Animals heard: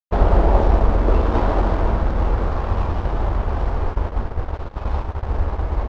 Red-eyed Vireo